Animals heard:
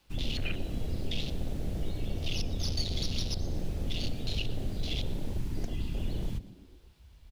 Indigo Bunting, Red-eyed Vireo, Yellow-bellied Sapsucker